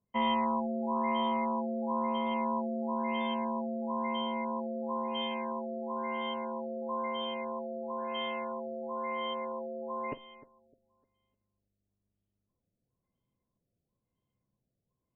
Leading Dirtyness - C6
This is a sample from my Q Rack hardware synth. It is part of the "Q multi 009: Leading Dirtyness" sample pack. The sound is on the key in the name of the file. A hard, harsh lead sound.
lead, multi-sample, electronic